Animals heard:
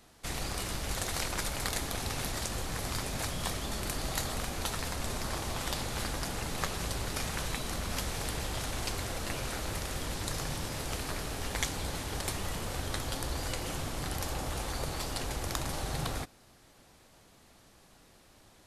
unidentified bird